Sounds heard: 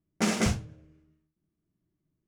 snare drum, drum, percussion, musical instrument, music